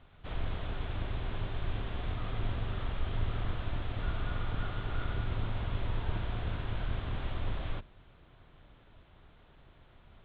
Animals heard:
American Crow